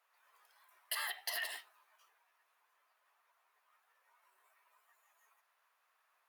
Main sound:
throat clearing